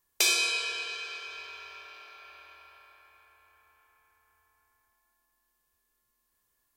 prac - ride bell loud
drums, percussion, cymbal